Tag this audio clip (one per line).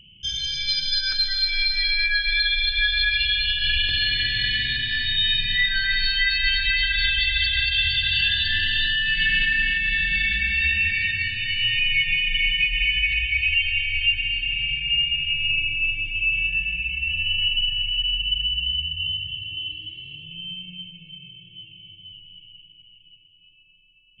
horse
Dog
electric
pizza
EL
sound
King